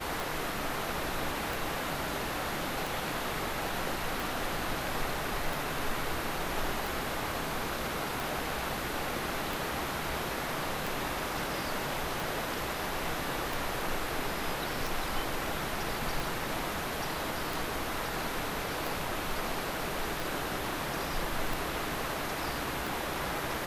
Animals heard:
Rock Wren, White-crowned Sparrow